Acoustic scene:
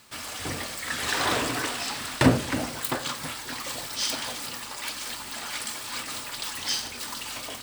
kitchen